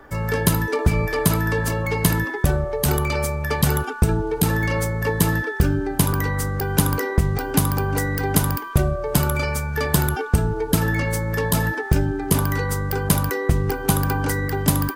arrangement using eliasheuninck's music box samples